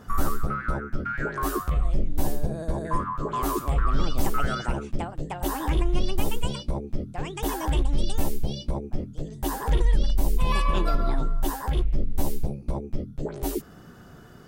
I created these Drum Beat/loops using my Yamaha PSR463 Synthesizer, my ZoomR8 portable Studio, Hydrogen, Electric Drums and Audacity. I'm sorry but Roland is DEAD... I killed him. It was an accident.